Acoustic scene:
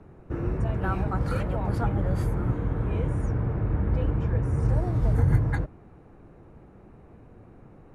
car